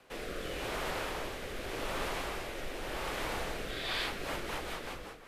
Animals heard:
American Robin, Steller's Jay